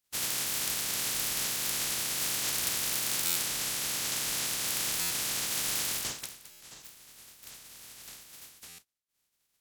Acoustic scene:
restroom